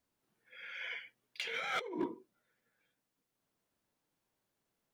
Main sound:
sneeze